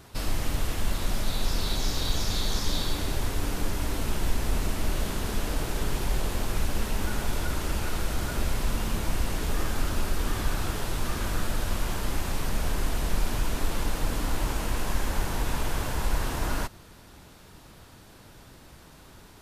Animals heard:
American Crow, Ovenbird